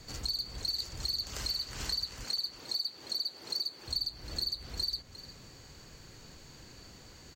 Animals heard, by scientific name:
Gryllus pennsylvanicus